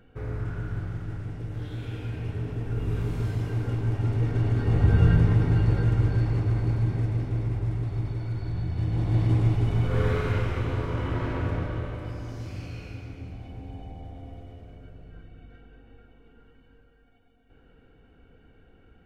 Wind space nebula
Harsh Atonal harmonic wind texture, created by banks of bandpass and peak/notch resonant noise filters randomly flowing up and down. Created in Max/Msp and mastered in Logic 7 Pro.
wind, competition, nebula, space